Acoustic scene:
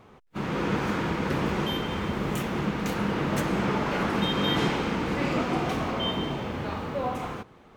subway station